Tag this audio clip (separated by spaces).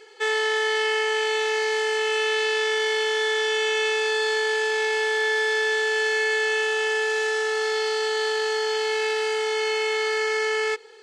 ambient recording syren noise field